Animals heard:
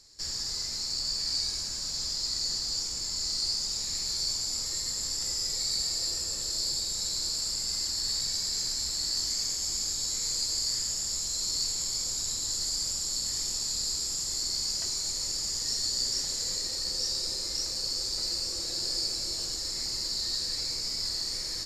Black-faced Antthrush, Cinnamon-throated Woodcreeper, Hauxwell's Thrush, Little Tinamou